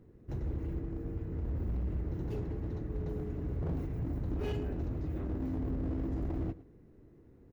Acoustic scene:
bus